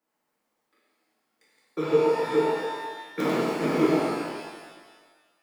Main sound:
cough